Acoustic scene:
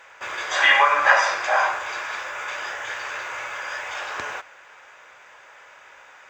subway